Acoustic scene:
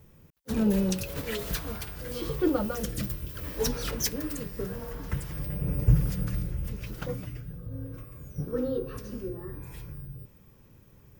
elevator